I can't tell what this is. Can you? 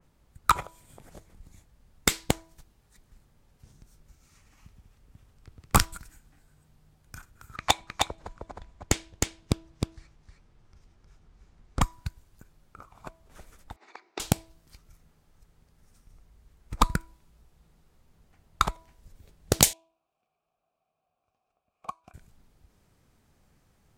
Film Canister Open and Close Sounds
The sounds of me opening and closing the lid on a 35mm film canister. Recorded with a Blue Yeti Pro microphone.